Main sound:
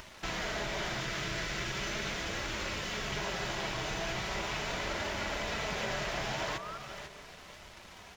fan